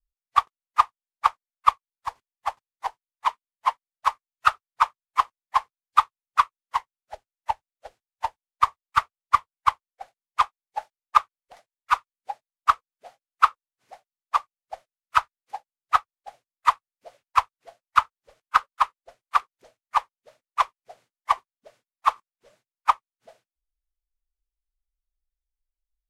Quick Whoosh 2
Ready for round 2? Be sure to give faster impacts with your bare fists!
(Recorded with Zoom H1, Mixed in Cakewalk by Bandlab)
Whoosh, Fast, Martial-Arts, Battle, Disappear, Speed, Quick, Magic, Combat, Flying-Fists